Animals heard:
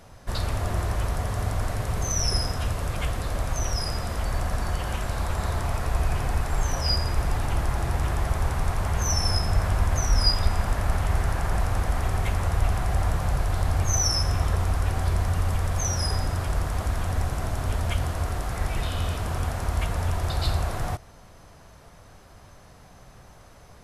Red-winged Blackbird